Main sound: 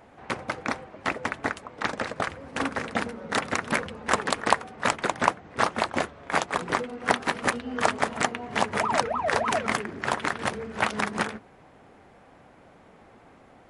clapping